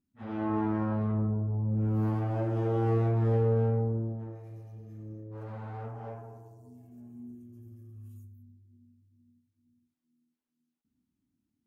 timp superball mallet 2
timpano (kettle drum) played with a superball mallet. starts with a low note, then rises about a semitone, then back down and bends some. sounds sort of like a giant horn in a big hall. (this is an acoustic recording, no effects have been added! the apparent reverb is from the drum itself, not the room)